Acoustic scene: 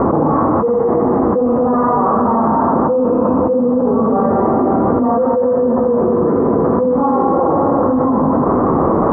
crowded indoor